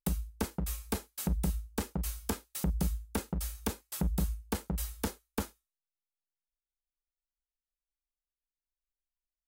semiQ dnb dr 019
This is part of a dnb drums mini pack all drums have been processed and will suite different syles of this genre.
drum, percussion-loop, bass, break, drums, rhythm, breakbeat, drum-loop, loop, beat, jungle